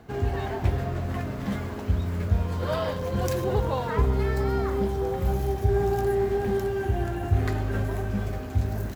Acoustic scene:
park